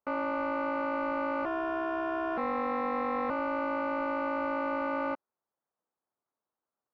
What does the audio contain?
a glitch sound could be used in dubstep. made in fl studio
dubstep, fl, fruity, glitch, inch, loops, nails, nine, studio